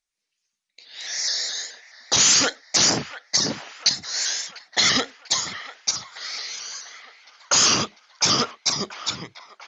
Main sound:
cough